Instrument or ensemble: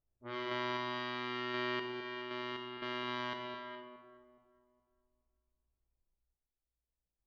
accordion